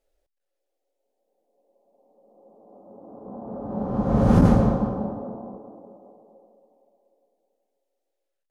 A synthetic Whoosh sound that can be used for movement for a swing or slow motion effect.
wish, whoosh, air, motion, slow, swing, woosh, sound, swoosh